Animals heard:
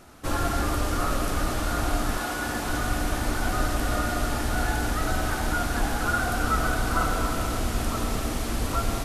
Canada Goose